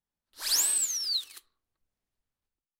Whizzing Lip Whistle, A
Raw audio of a plastic party toy - a lip whistle - being strongly blown. The mechanism jams before it is allowed to decay naturally (what can I say, they were a dollar). The whistle was about 10cm away from the recorder.
An example of how you might credit is by putting this in the description/credits:
The sound was recorded using a "H1 Zoom recorder" on 17th September 2017.
blow, lip, party, plastic, whistle, whiz, whizz, whizzing